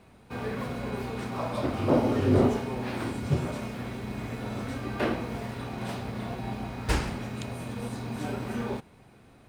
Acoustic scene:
crowded indoor